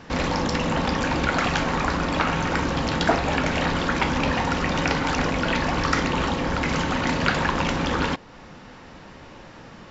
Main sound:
pump